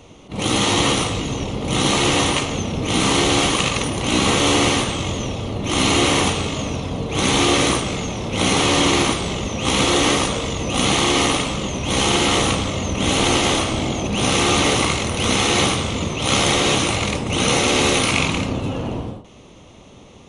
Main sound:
speech